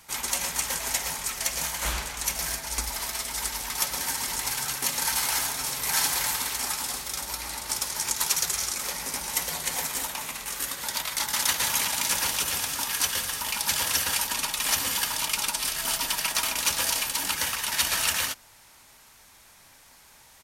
iPhone recording of coins deposited in German bank machine.